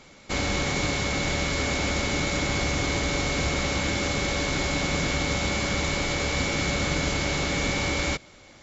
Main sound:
pump